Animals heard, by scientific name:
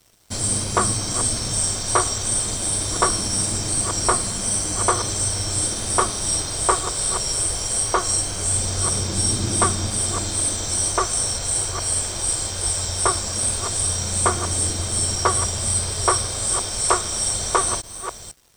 Boana faber